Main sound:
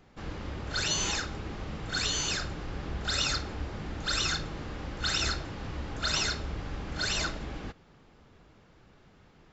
slide rail